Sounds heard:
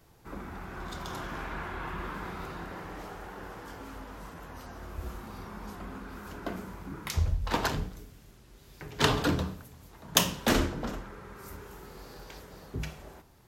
window open close